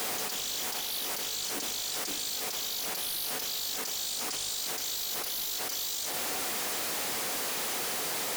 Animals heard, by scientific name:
Chorthippus mollis